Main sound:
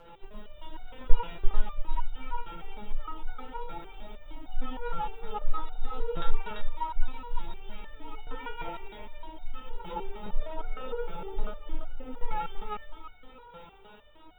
mosquito